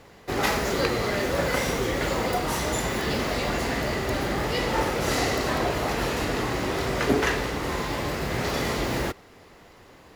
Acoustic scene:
crowded indoor